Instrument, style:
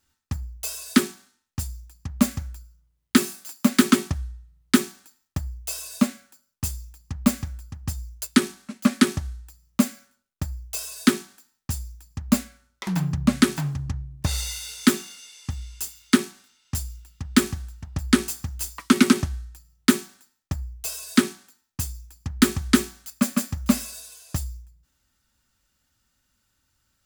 drum kit, funk